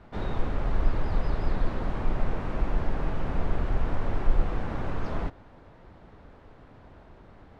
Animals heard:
Mountain Chickadee, Yellow-rumped Warbler